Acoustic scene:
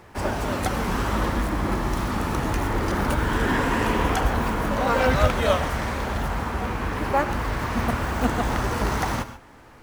street